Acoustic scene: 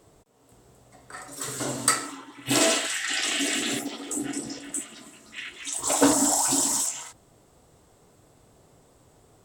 restroom